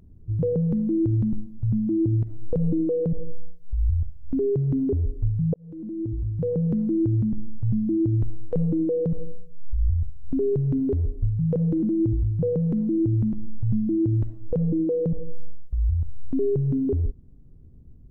estudos e divertimentos diversos ao pd.